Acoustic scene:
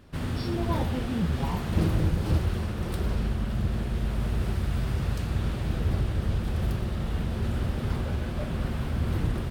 bus